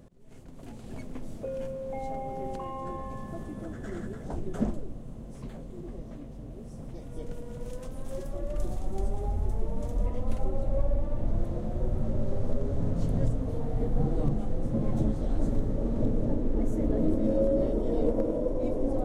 Vancouver sky train
fx, sound